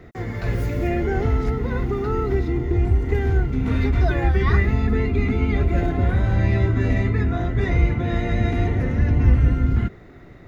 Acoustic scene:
car